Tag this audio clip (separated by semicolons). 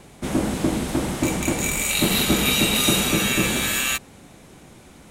field-recording; construction; seoul; angle-grinder; machine; korea